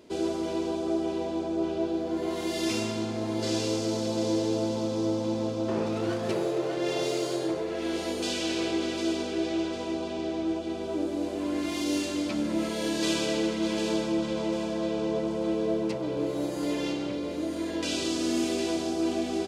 Love Jesus Lead.
Synths:Ableton live,silenth1,Massive,minimoog va,Kontakt.
minimoog, fx, Lead